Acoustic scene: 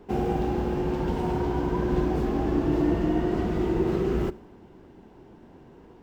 subway